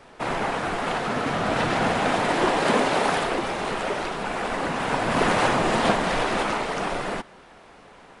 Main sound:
waves